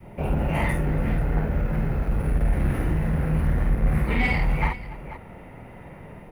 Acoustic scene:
elevator